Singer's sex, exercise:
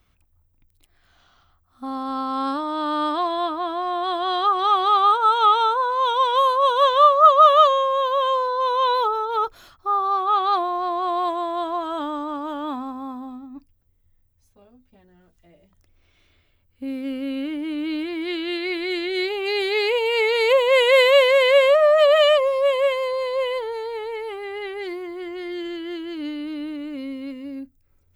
female, scales